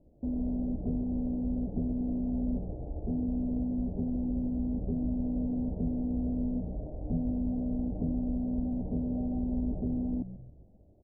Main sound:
slide rail